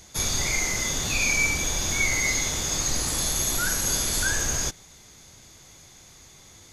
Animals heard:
Dull-capped Attila, White-necked Thrush